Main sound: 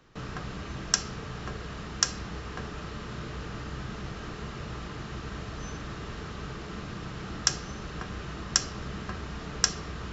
valve